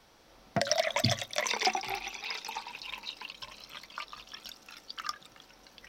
Pouring scotch whisky from a crystal decanter into a glass. Recorded on a Rode VideoMic.